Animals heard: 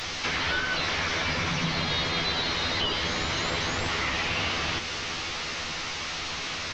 Red-cheeked Cordonbleu